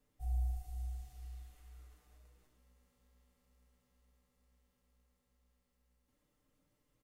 Not that is was that important after all considering the fact that the patch itself has a grainy character in the higher frequencies... No compressing, equalizing whatsoever involved, the panning is pretty wide tho, with left and right sounding rather different, but in stereo it still feels pretty balanced i think.